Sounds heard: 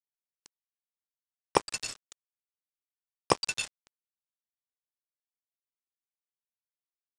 shatter, glass